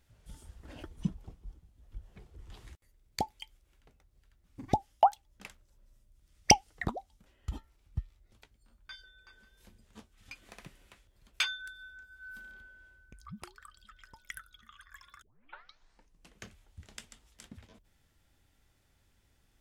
Uncorking a bottle, pouring in a glass, manipulating a glass, man drinking while making noise, pouring
bottle, corkswrew, dink, fill, glass, mouth-noises, pour, pouring, water